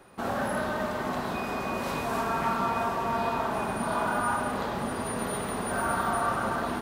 mitzvah tank on flatbush
This is a recording made in my living room of a mitzvah tank, the giant vans the Lubavichers drive around Brooklyn. They play jewish religious music out of speakers on these vans. Its a sound I always enjoyed, especially during the high holidays when there is a giant parade of them on Flatbush.
brooklyn, chant, field-recording, lubavichers